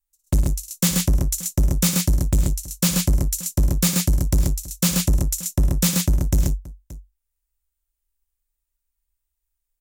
Rock 808 beat
Here's basic Rock beat using an 808 drum sound with no effects add.
808, rock